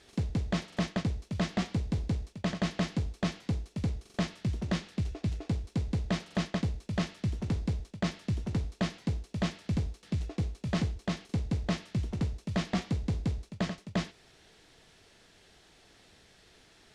Chopped up breakbeat 172BPM
breakbeat, samples, edit